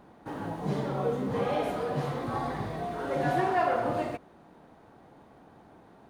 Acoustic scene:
crowded indoor